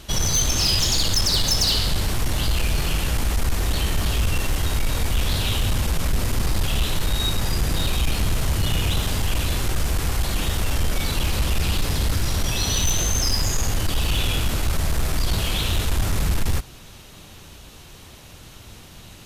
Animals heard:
Black-throated Green Warbler, Hermit Thrush, Ovenbird, Red-eyed Vireo